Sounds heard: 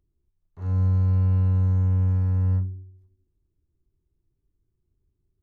bowed string instrument, musical instrument, music